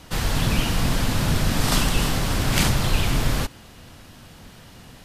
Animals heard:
Red-eyed Vireo